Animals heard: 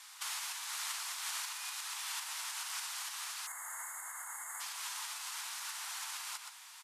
Hermit Thrush